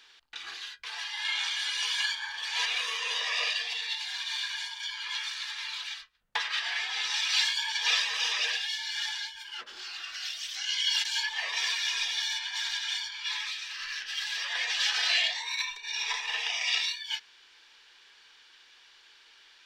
Sink knife scrape
Ingredients:
1 inox kitchen sink
1 butter knife
2 homemade contact mics
1 Zoom H1 hand-held digital recorder
sticky tape
wire up the contact mics so that each connects to one side of the stereo channel. Plug them into the Zoom H1 input.
Use the sticky tape to attach the contact mics to the kitchn sink.
Switch the recorder on. Press "Record".
Scrape the kitchen sink gently with the knife in slow circular movements.